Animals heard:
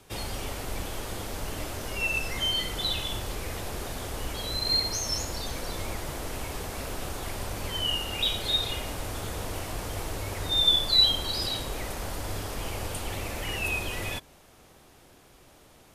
Black-headed Grosbeak, Hermit Thrush, Hermit Warbler